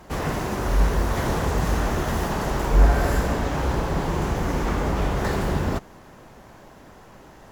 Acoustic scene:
subway station